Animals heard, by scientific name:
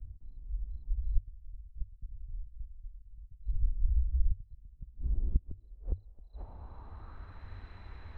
Gryllus campestris